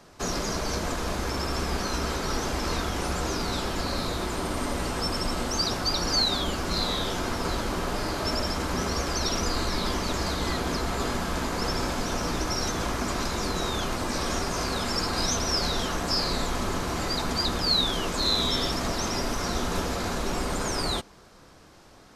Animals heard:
Rufous-collared Sparrow, Yellow-faced Grassquit